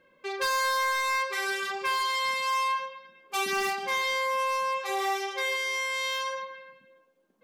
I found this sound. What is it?
A fireman's siren. Recorded during a interview in a fire department with Nokia N95.
car, fireman, siren